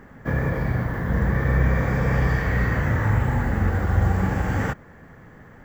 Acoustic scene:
residential area